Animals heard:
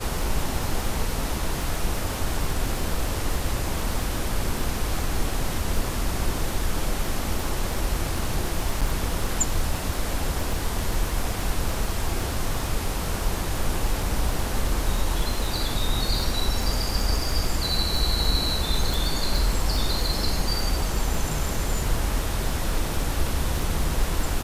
Winter Wren